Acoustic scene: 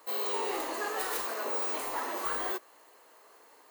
cafe